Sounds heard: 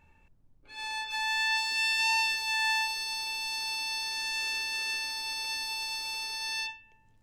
bowed string instrument, musical instrument, music